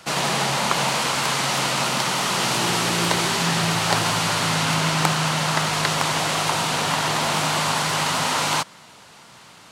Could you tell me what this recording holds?
Rain - Busy Suburban Street During Rush-Hour 2
Recorded out an open window of a small car parked 15-20 yards from a main 2-way 4-lane road during evening rush hour. There are stop lights in either direction causing the traffic to come and go at regular intervals. Rain can be heard outside on the street and against the cars roof and windshield.
Suburban, Road, City, Rush-Hour, Street, During, Traffic, Busy, Rain, Cars